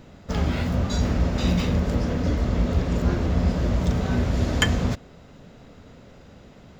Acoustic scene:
restaurant